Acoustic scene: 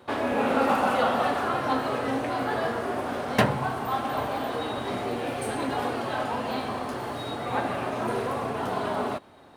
subway station